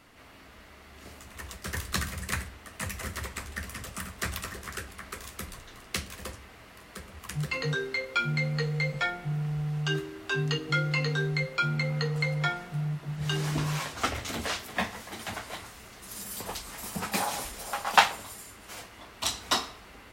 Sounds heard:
keyboard typing, light switch, phone ringing